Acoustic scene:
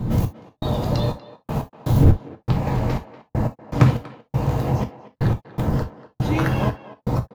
park